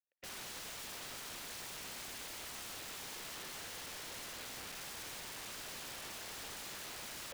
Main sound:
fan